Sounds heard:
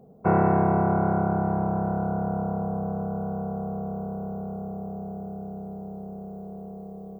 piano, keyboard (musical), musical instrument, music